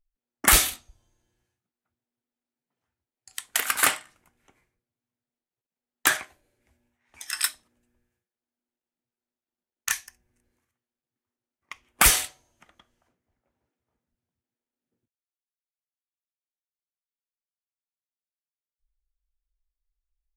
AR15 chambering 2
chambering my rra AR15 .556